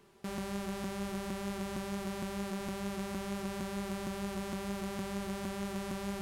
2osc SuperSaw
Sample I using a Monotron.